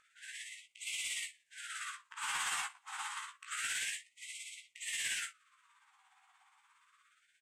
A stereo recording of bellows being pumped. Rode NT4 > FEL battery pre-amp > Zoom H2 line in.
bellows, hiss, air-pump, valves, pump, stereo, xy, air